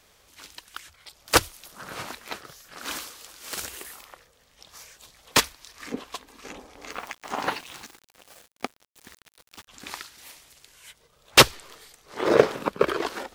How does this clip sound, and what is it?
ZAPPA FANGO
rare sound of digging in the mud
hoe, farmers, digging, mud, muddy